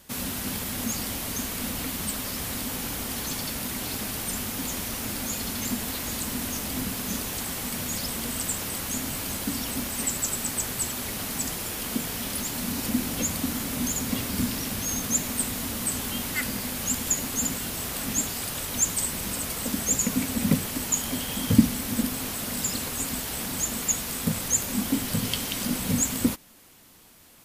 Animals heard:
Mouse-colored Penduline-Tit